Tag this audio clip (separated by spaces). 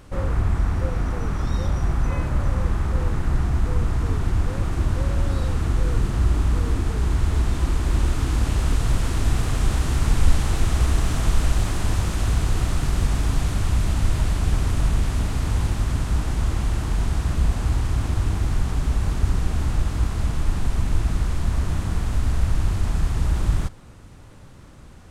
cemetery field-recording white-noise wind windy